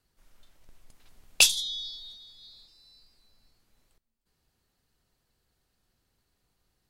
Swords Clash 4
*Ting Ting* :D use for whatever you'd like